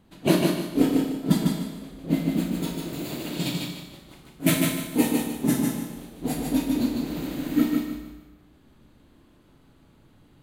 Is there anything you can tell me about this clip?
April 24 8pm Bergen, Norway. Boy's Marching Band through the city centre by the water. Sun has still not set. Fine mist of rain falling around us.